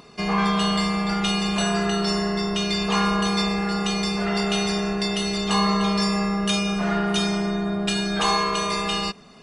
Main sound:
bell